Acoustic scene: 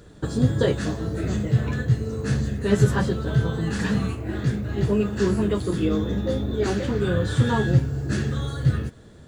cafe